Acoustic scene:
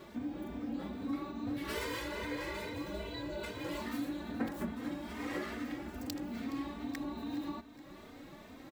cafe